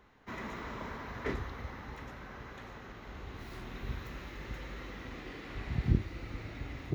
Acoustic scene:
residential area